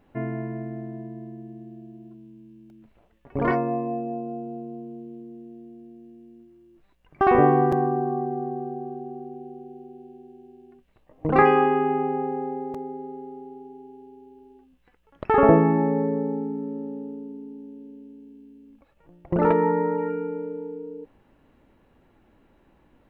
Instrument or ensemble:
electric guitar